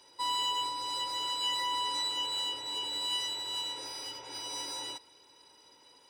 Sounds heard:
bowed string instrument, musical instrument, music